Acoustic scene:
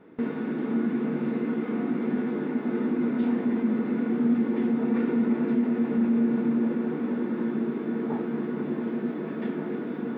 subway